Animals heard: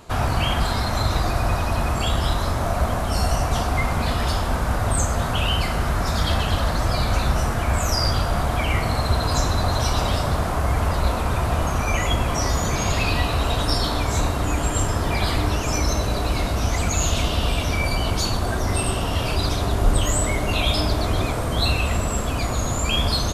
European Starling, Gray Catbird, Red-winged Blackbird